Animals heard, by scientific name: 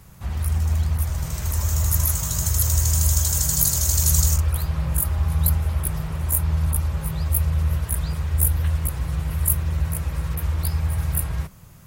Chorthippus biguttulus